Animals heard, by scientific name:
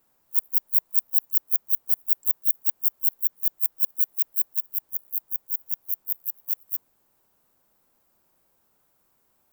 Zeuneriana abbreviata